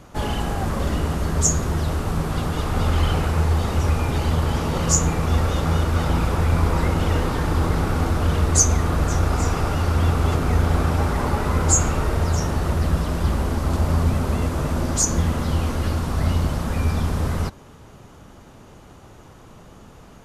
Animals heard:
Rufous-capped Warbler